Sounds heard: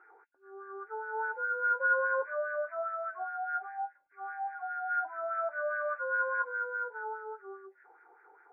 wind instrument and woodwind instrument, musical instrument, music